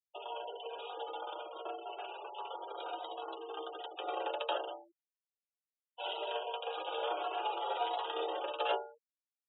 MetalScrape-Piezo
Metallic scraping sound. Contact microphone recording with some EQ.
iron, metal, metallic, scrape, scraping, steel